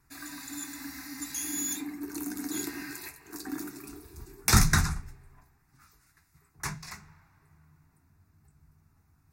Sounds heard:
door open close, running water, wardrobe drawer open close